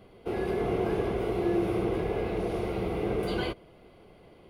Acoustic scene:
subway